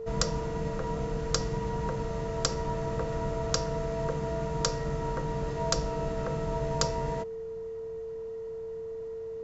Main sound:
valve